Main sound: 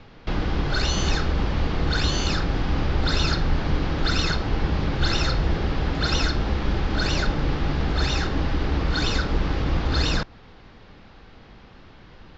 slide rail